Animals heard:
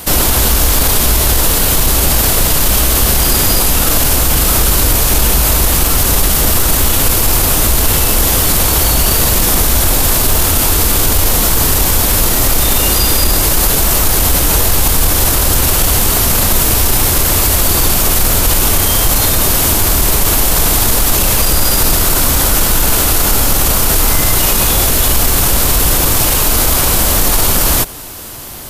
Black-throated Green Warbler, Hermit Thrush